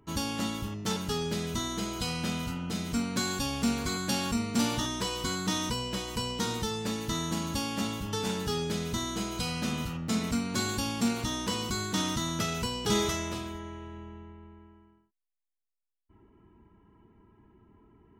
Virtual Steel String Acoustic Guitar VST: Steel Guitar Rag (Leon McAuliffe)
Audio Sample: Steel Guitar Rag (Leon McAuliffe) made with GuitarTempus testing the Virtual Steel String Acoustic Guitar
Virtual-Guitar, Nylon-String-Guitar-VST, Semi-Acoustic-Guitar, Steel-String-Guitar-VST, Twelve-Steel-String, MIDI-Guitar, Guitar-Synth, Guitar-Software